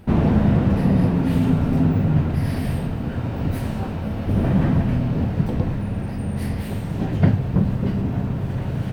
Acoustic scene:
bus